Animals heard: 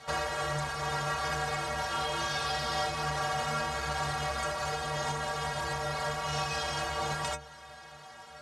Gray Catbird